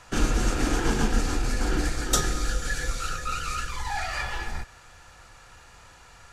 mono field recording made using a homemade mic
in a machine shop, sounds like filename--drill press on and off--nice drone